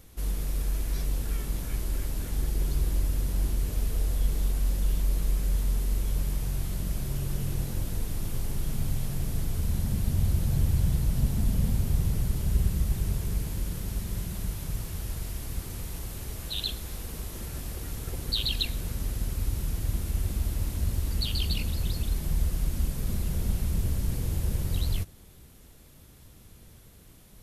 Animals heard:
Erckel's Francolin, Eurasian Skylark, Hawaii Amakihi